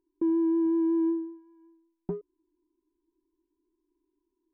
Basic triangle wave 2 E4
This sample is part of the "Basic triangle wave 1" sample pack. It is a
multisample to import into your favorite sampler. It is a really basic
triangle wave, but is some strange weirdness at the end of the samples
with a short tone of another pitch. In the sample pack there are 16
samples evenly spread across 5 octaves (C1 till C6). The note in the
sample name (C, E or G#) does indicate the pitch of the sound. The
sound was created with a Theremin emulation ensemble from the user
library of Reaktor. After that normalizing and fades were applied within Cubase SX.
experimental, multisample, reaktor, triangle